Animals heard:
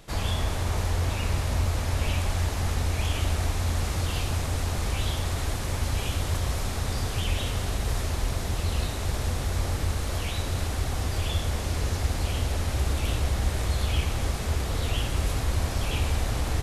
Red-eyed Vireo